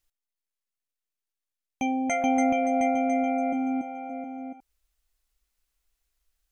Made a sound similar to th massive attack song Special Cases of of 100th window by accident using a old sampler and a sample of a chime.